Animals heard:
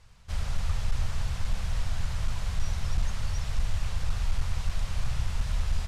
Black-throated Green Warbler, Brown Creeper